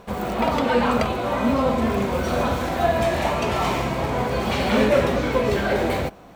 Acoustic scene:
restaurant